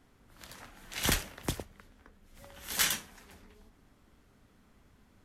Sound 11 - shower curtain
curtain, metal, shower